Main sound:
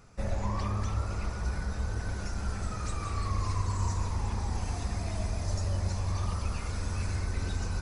siren